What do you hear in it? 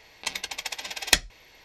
onid coin drop stop
Just some random sounds I sampled over the weekend. Might be good in an IDM kit or some such.
click, coin-drop, snap